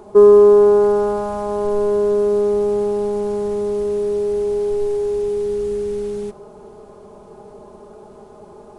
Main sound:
piano